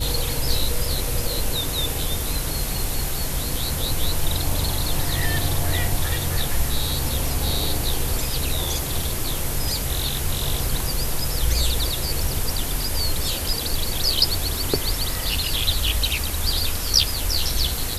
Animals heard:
Erckel's Francolin, Eurasian Skylark, Hawaii Amakihi